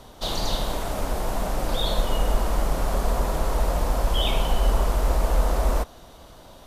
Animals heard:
Blue-headed Vireo, Hermit Thrush, Ovenbird